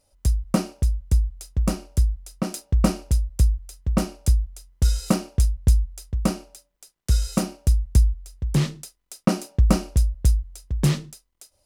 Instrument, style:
drum kit, rock